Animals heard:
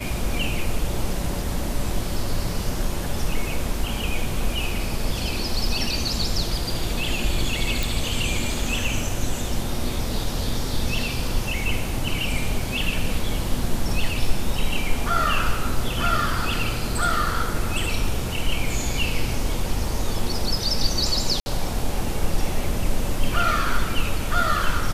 American Crow, American Robin, Black-and-white Warbler, Black-throated Blue Warbler, Chestnut-sided Warbler, Eastern Wood pewee, Hairy Woodpecker, Ovenbird, Pine Warbler